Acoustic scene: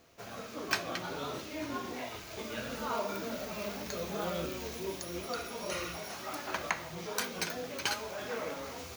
restaurant